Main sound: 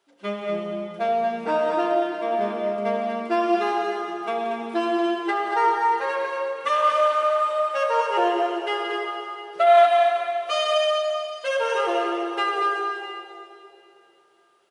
saxophone